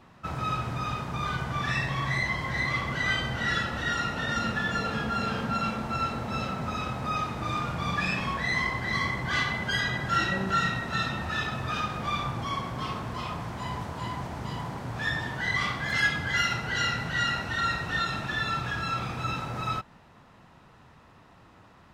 red legged seriema
Teritorial calls from a pair of Red-legged Seriemas. Recorded with a Zoom H2.
exotic, aviary, tropical, seriema, birds